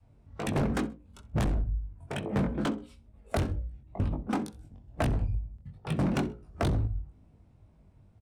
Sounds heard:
slam, car, motor vehicle (road), vehicle, door, domestic sounds and home sounds